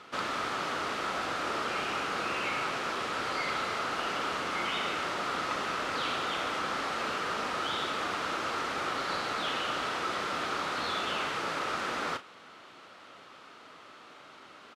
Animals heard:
American Robin, Blue-headed Vireo